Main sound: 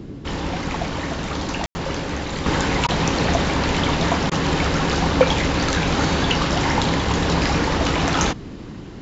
pump